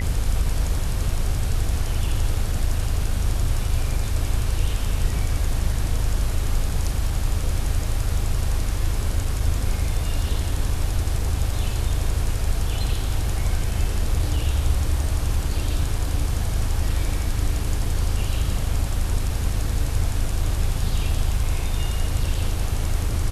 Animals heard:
Red-eyed Vireo